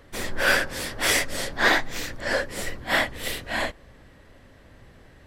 woman breathing heavily horror stress sex 2
woman breathing heavily horror stress sex
sex, stress, heavily, woman, horror, breathing